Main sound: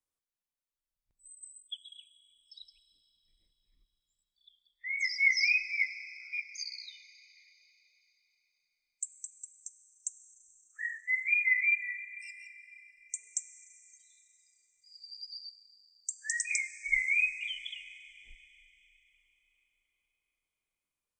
bird chirp